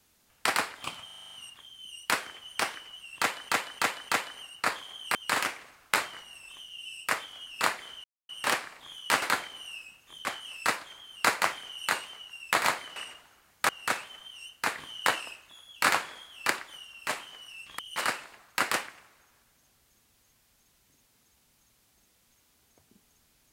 Fireworks recorded with laptop and USB microphone. Bottle rocket battery across the street after the fireworks.